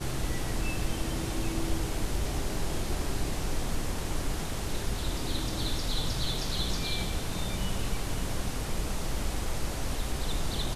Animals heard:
Hermit Thrush, Ovenbird